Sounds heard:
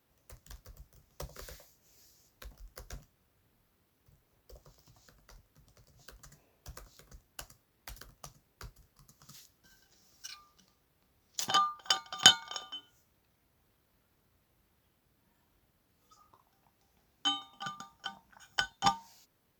keyboard typing